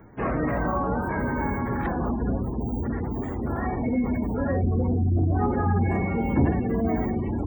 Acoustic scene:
cafe